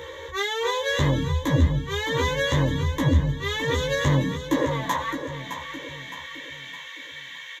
Gravity Drop
pad, synth